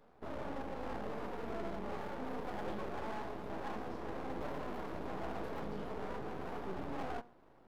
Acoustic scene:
crowded indoor